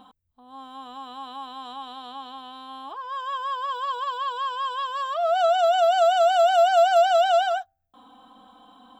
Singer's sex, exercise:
female, long tones